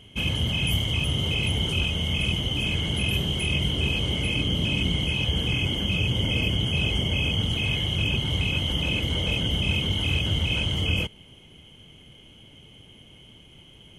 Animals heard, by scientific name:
Oecanthus fultoni